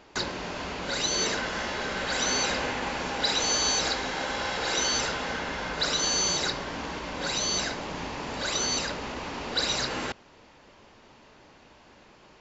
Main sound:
slide rail